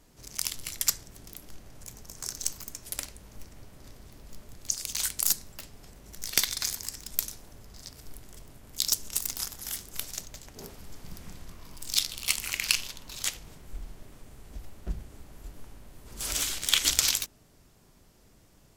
Peeling Cooked Egg
Peeling a cooked egg for breakfast.
Recorded with Zoom H2. Edited with Audacity.
breakfast, cooking, eating, egg, food, kitchen, peeling, preparation